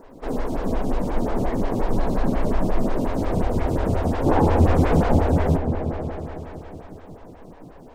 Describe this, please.
indoors empty bar noisy ambient 1
empty, indoors, noisy